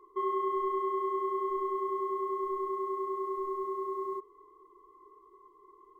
Sound sample of antique singing bowl from Nepal in my collection, played and recorded by myself. Processing done in Audacity; mic is Zoom H4N.
hit, ting, metal, tibetan, singing-bowl, clang, ring, tibetan-bowl, bowl, bell, percussion, harmonic, gong, metallic, bronze, brass, chime, meditation, strike, ding, drone